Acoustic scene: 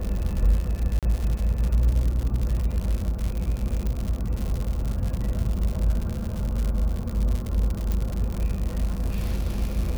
bus